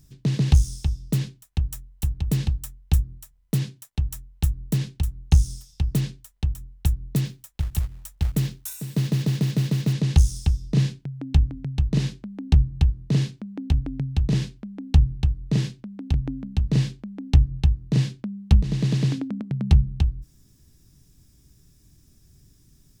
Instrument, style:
drum kit, rock